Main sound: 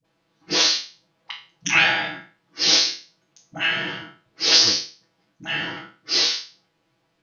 sniff